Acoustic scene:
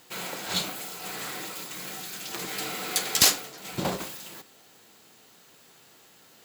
kitchen